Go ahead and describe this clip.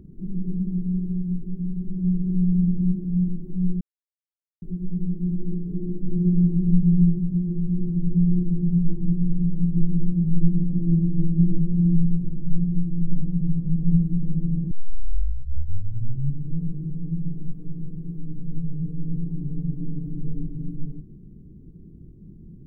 If I made a movie with open space shots, this would be my background. It is originally a rubbing sound, recorded on a Zoom H2, then filtered and slightly stretched. It's great as an ominous background sound.